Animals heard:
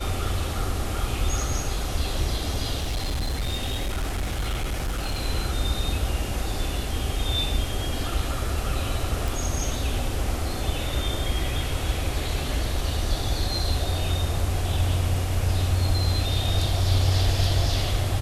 American Crow, Black-capped Chickadee, Ovenbird, Red-eyed Vireo